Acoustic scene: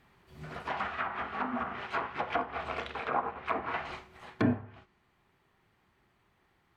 restroom